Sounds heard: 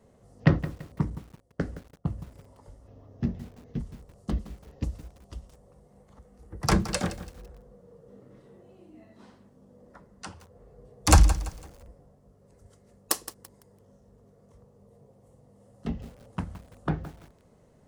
door open close, footsteps, light switch